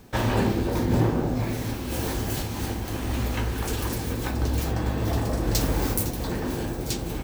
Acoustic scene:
elevator